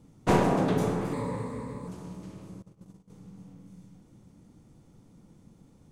Piano Destruction - Crash
A partially destroyed piano pushed over and crashing to the ground. The recording is a little clipped/overloaded at the start but this is not terribly audible so the sound should still be useful. Recorded in 2001.
splintering, snap, keyboard, crash, smash, destruction, crack